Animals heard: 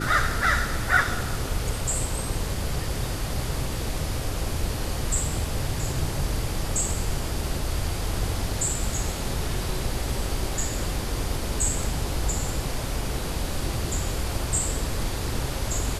American Crow, unidentified bird